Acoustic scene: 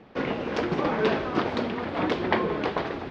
subway station